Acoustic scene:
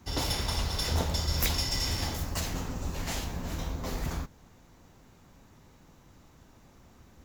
elevator